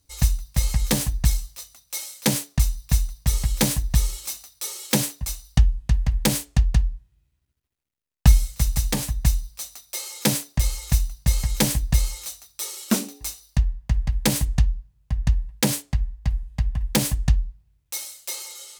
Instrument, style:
drum kit, hiphop